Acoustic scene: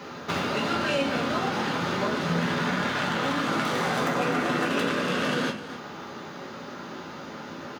park